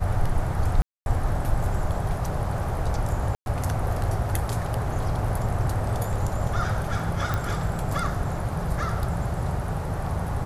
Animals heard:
American Crow, Golden-crowned Kinglet